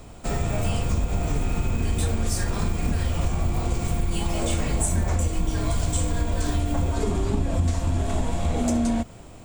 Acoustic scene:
subway